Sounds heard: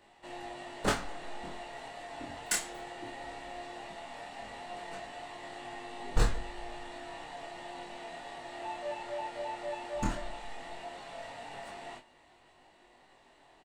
bell ringing, door open close, vacuum cleaner